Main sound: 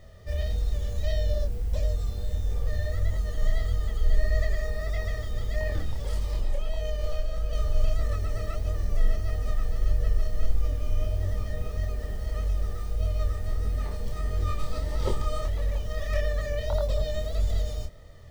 mosquito